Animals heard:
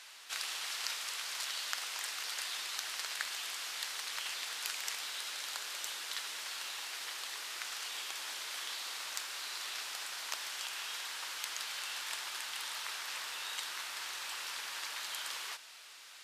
Red-eyed Vireo